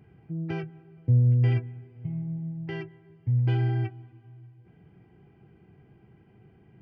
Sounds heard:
electric guitar, guitar, plucked string instrument, musical instrument, music